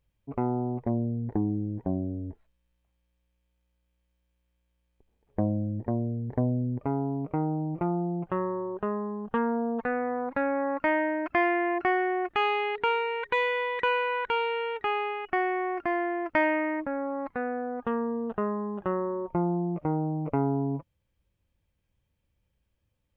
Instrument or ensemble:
electric guitar